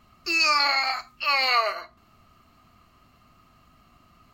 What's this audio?
The sound of someone dying
Death, Dying, groan, grunt, moan, moaning